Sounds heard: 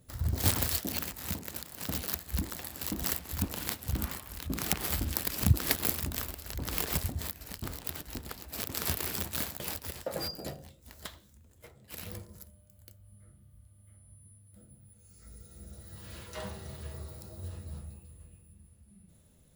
footsteps